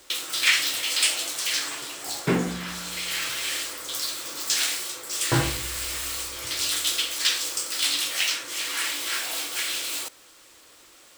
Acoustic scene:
restroom